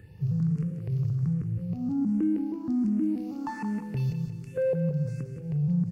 Micron Flute 1
Alesis Micron Stuff, The Hi Tones are Kewl.
ambient, acid, electro, micron, chords, idm, bass, kat, leftfield, beats, alesis, base, synth, glitch